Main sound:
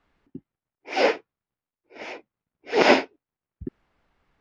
sniff